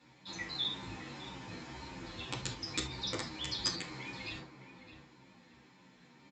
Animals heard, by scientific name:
Gryllus campestris